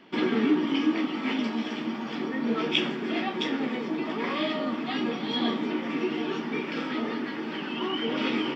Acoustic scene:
park